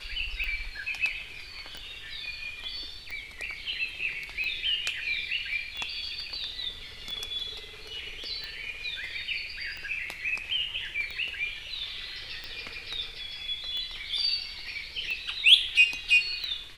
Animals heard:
Apapane, Hawaii Amakihi, Iiwi, Red-billed Leiothrix